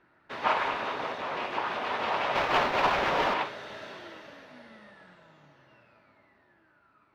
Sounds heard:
domestic sounds and home sounds